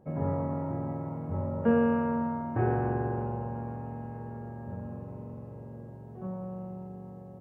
Melodic piano released as part of an EP.
melodic, piano